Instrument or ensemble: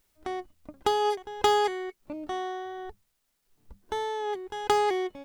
acoustic guitar